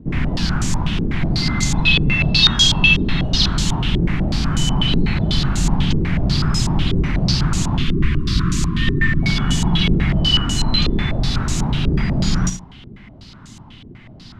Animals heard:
Eastern Wood pewee, Hermit Thrush, Ovenbird, Red-eyed Vireo, Winter Wren, Yellow-bellied Sapsucker